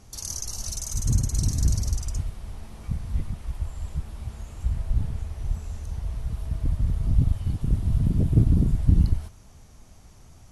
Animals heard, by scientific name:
Magicicada cassini